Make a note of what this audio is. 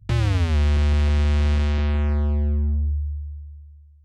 Jungle Bass Hit D1
Jungle Bass [Instrument]
Instrument, Jungle